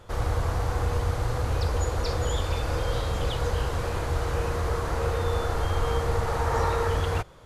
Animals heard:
Black-capped Chickadee, Gray Catbird